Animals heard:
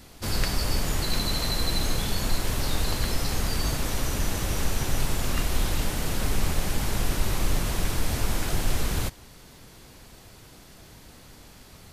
Winter Wren